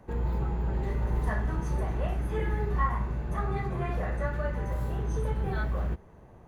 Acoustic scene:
subway